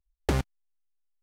Synth Bass 018
A collection of Samples, sampled from the Nord Lead.
nord, synth, lead, bass